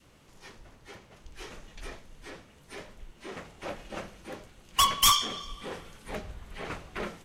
CHATHAM DOCKYARD STEAM TRAIN
Steam Train at Chatham Dockyards
chatham, dockyards, steam, train